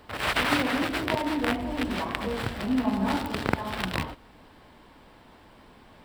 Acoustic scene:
subway station